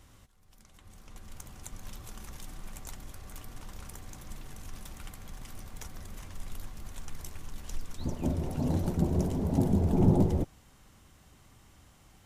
Recorded during a summer thunder storm with a t-bone SC400 condenser mic.
thunder-roll, thunder, thunder-storm, rain